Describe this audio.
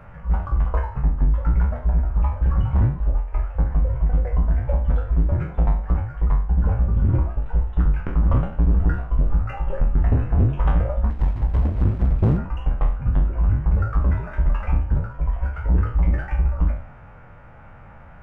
bubbling sewer
made it with glass bottle of tarhun
ambience, ambient, atmosphere, bubbling, creepy, dark, Gothic, haunted, phantom, scary, spooky, suspense, terrifying, terror